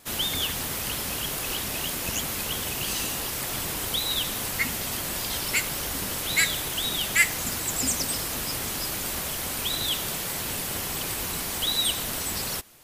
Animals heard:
Red-backed Scrub-Robin, White-bellied Go-away-bird